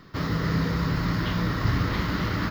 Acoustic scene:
street